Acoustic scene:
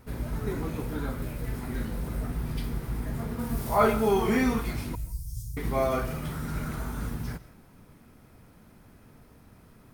restaurant